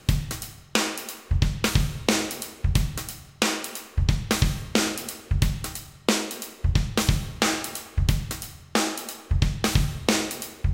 Funk Shuffle D
Funk Shuffle 90BPM